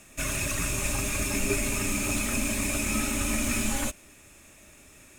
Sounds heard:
toilet flush, domestic sounds and home sounds